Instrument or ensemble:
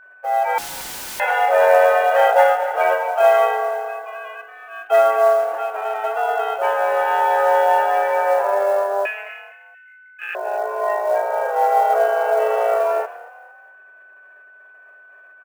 wind octet